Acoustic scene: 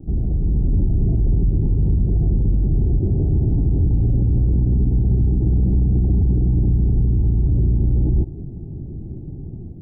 car